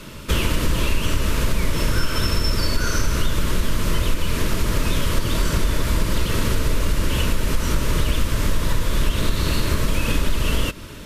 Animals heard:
American Crow, Black-throated Blue Warbler, Black-throated Green Warbler, Red-eyed Vireo, Scarlet Tanager